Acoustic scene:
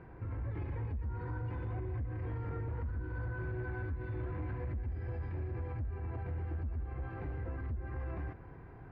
car